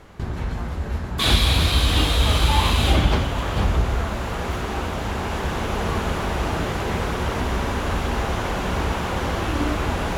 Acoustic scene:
subway